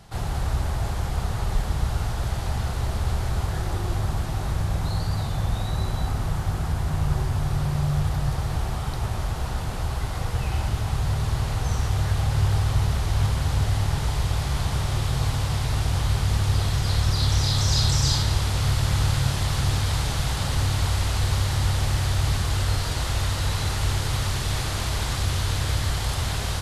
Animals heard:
American Robin, Baltimore Oriole, Eastern Wood-Pewee, Ovenbird